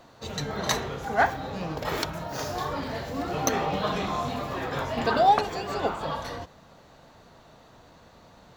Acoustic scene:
crowded indoor